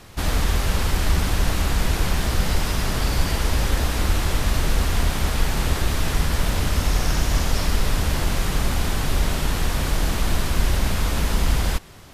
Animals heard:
Black-throated Green Warbler, Dark-eyed Junco, Northern Parula